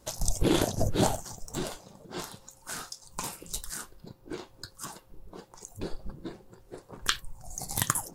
This is me eating Pringles. Recorded with a Rhode NT 1a in my home studio.
Eating, Foley, Pringles, Studio